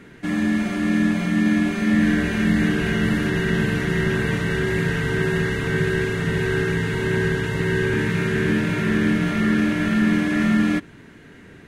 mysterious synth drone loop
completely made on computer, with VST synths and effects. There's some low-end missing which I suggest you add if you're mixing this :-)
suspence, mysterious, sound-design, creepy, drone, unearthly, spooky, synth, illbient, dark, alien, effect, scary, ambience, loop, ambient, rhythmic-drone, horror